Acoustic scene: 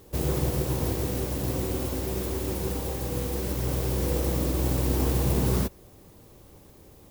elevator